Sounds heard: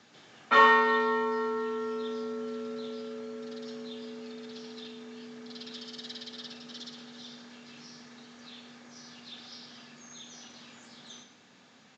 church bell, bell